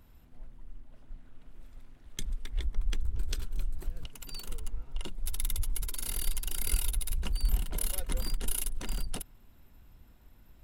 sailing-raising
Raising the sail before going out sailing.
raising-flag, sailing, water-ambience